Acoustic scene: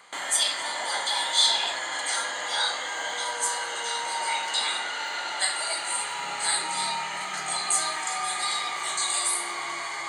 subway